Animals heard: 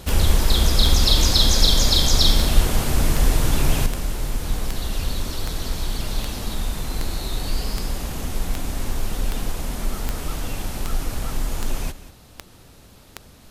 Black-throated Blue Warbler, Ovenbird